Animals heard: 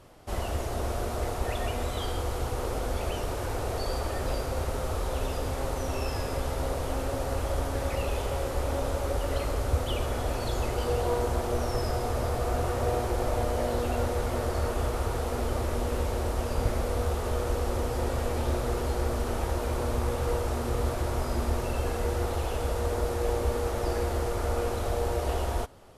Gray Catbird, Red-winged Blackbird, unidentified bird